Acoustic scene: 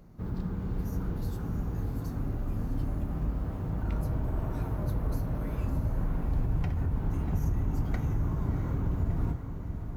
car